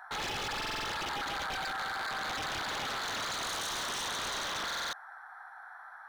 banshie scream
banshee, fear, ghost, haunted, horror, monster, pain, phantom, scary, screak, scream, screech, terror, thrill